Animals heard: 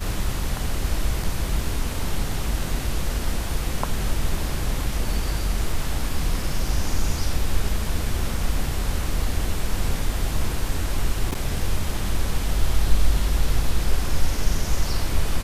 Black-throated Green Warbler, Northern Parula